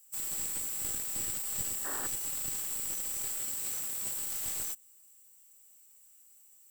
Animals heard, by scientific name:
Helicocercus triguttatus